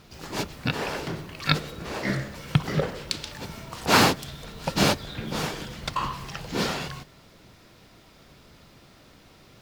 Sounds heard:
livestock and farm animals and working animals, animal